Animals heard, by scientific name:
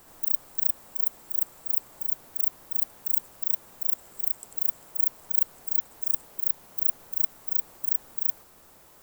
Chorthippus jacobsi